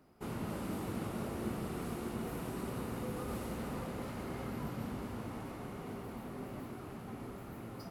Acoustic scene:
subway station